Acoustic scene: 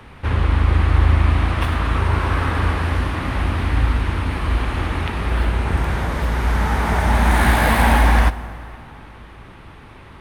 street